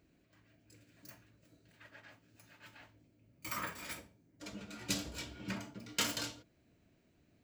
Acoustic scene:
kitchen